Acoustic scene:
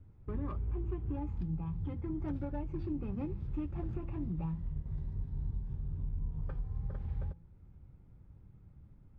car